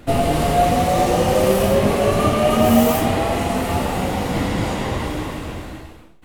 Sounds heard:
subway and metro and underground, rail transport, vehicle